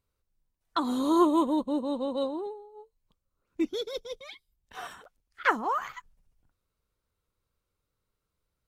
AS069238 awe
voice of user AS069238
amazement, astonishment, awe, voice, woman, wonderment, wordless